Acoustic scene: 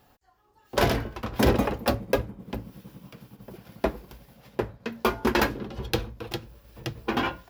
kitchen